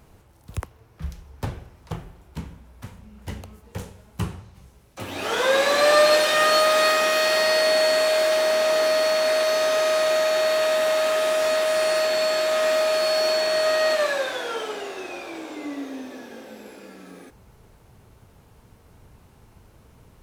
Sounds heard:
footsteps, vacuum cleaner